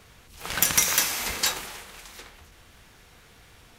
opening a shower curtain slowly